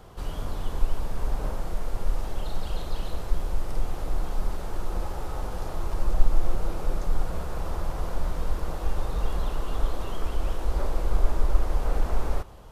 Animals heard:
Mourning Warbler, Purple Finch